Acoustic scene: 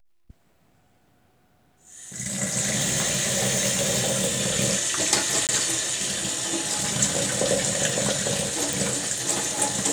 kitchen